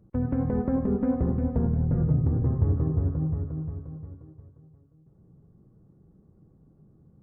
A creepy diminished digital short scale created with Pocket Band for Android